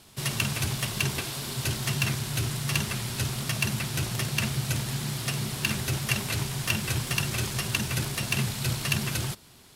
Recorded with Zoom N2 in a Post Service sorting facility. Letter sorting machine.
Machine, Industrial, Ambience, Room, Indoors